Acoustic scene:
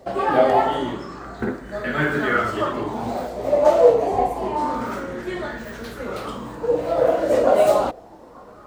cafe